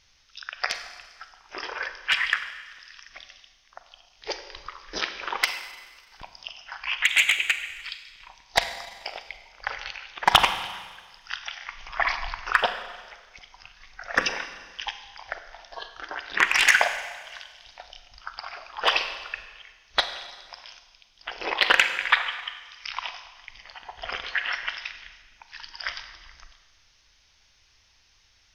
Content warning
monster, zombie, undead, evil, eating, horror